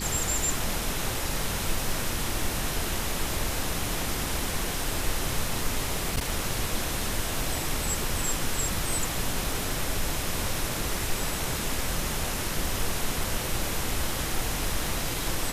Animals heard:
Golden-crowned Kinglet